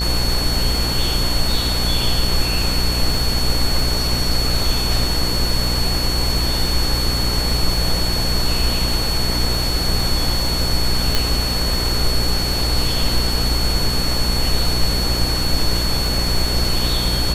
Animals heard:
Black-throated Green Warbler, Red-eyed Vireo, Scarlet Tanager